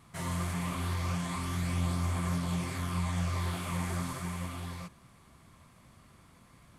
SemiQ leads 2.
This sound belongs to a mini pack sounds could be used for rave or nuerofunk genres
editing, element, sampling, sounds, vsts, wave